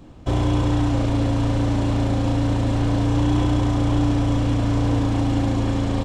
Motorcycle Engine 40km
Emulator, Zuzuki, RPM, Moto, Transportation, Engine, Motorbike-engine, motorcycle, Velocity